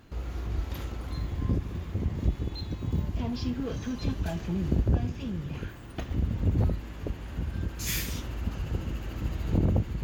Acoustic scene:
street